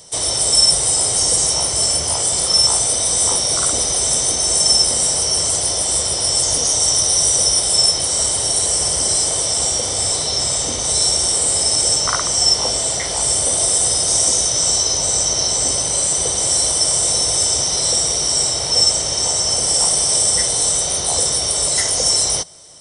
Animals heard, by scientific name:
Dendropsophus elegans, Phyllomedusa distincta